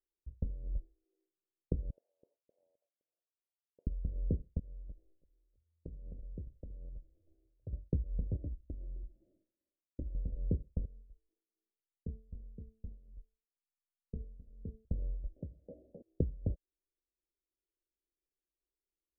reverb short house beat 116bpm with-07
reverb short house beat 116bpm
dance, techno, electro, 116bpm, electronic, house, rave, club, trance, loop, beat